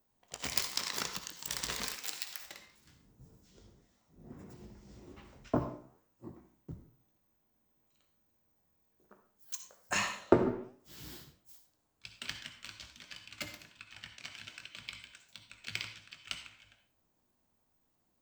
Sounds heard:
keyboard typing